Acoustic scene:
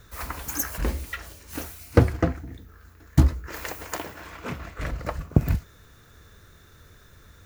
kitchen